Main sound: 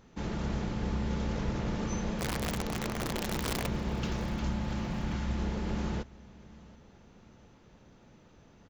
fan